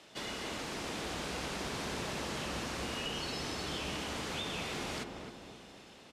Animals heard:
Hermit Thrush, Scarlet Tanager